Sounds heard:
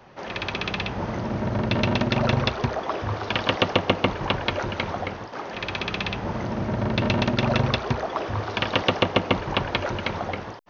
boat and water vehicle, vehicle